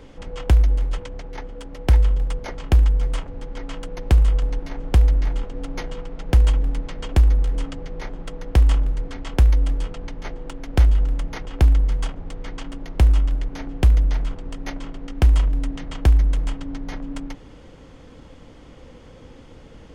dr loop 2005011 108bpm
drum-loop drums loop 108bpm
108bpm, drum-loop, drums, loop